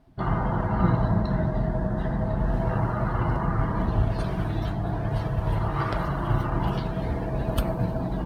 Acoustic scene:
elevator